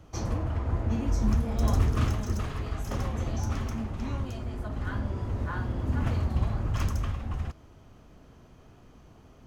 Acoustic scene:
bus